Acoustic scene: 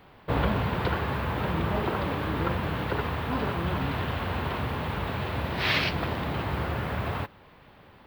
residential area